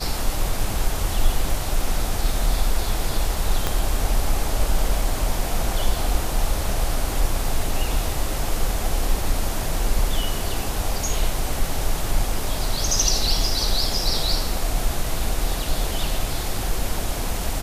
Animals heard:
Black-capped Chickadee, Blue-headed Vireo, Common Yellowthroat, Ovenbird